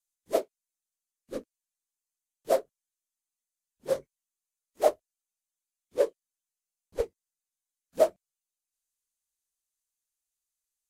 Whoosh! There it is!
I recorded a thin cylinder of wood whooshing around with my Tascam DR-05. Probably the best whoosh you'll ever get. For free, that is. You're welcome.